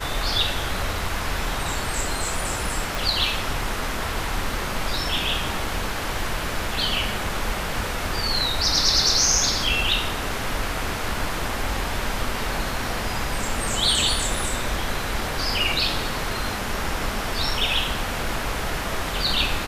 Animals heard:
Black-throated Blue Warbler, Blackburnian Warbler, Red-eyed Vireo, Winter Wren